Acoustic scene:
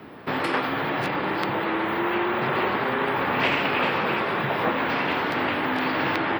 bus